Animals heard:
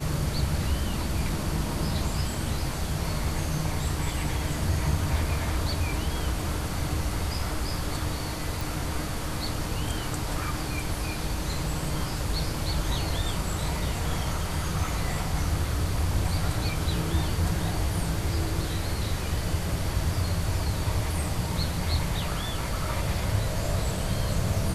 Great Kiskadee